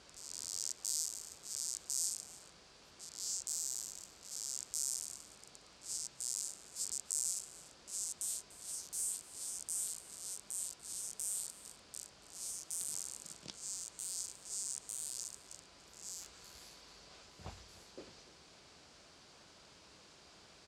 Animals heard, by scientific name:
Uromenus elegans